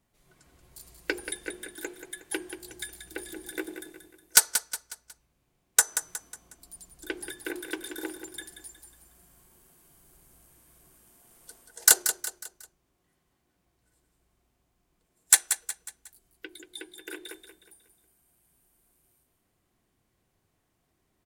Light switch fluorescent flickering electric bulb BANFF 190107
Fluorescent light fixture flickering on and off.
flicker, fluorescent, light, switch